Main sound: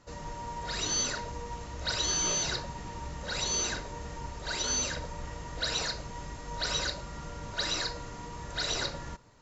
slide rail